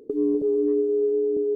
semiq fx 2
freaky, sounddesign, fx, digital, sound, electric, industrial, glitch, lo-fi, abstract, sci-fi, sfx, soundeffect, effect, noise, electronic, experimental, loop, soundesign, sound-design, sound-effect, synth, weird, efx, machine, strange, bleep, future